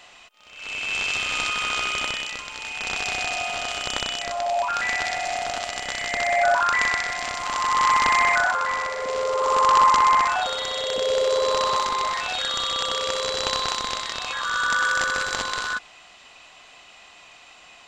Noise phone
Noisy digital phone.
abstract, fx, noise, phone, synth, weird